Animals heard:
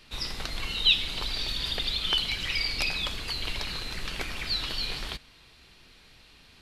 Hawaii Amakihi, Hawaii Creeper